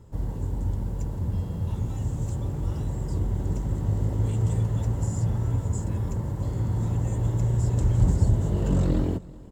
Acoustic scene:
car